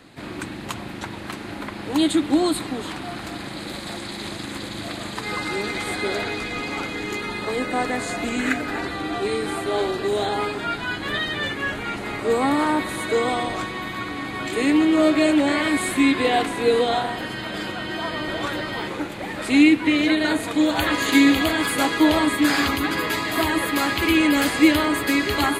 Karaoke on a sunny sunday by the shores of Gorodskoi Prud.
recorded may 2002 in yekaterinburg on minidisc with Soundman binaural microphones
russian, field-recordings, karaoke